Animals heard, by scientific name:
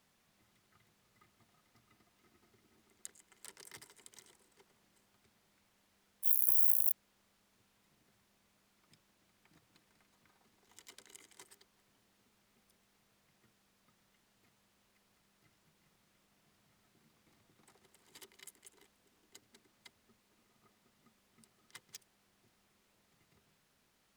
Metrioptera prenjica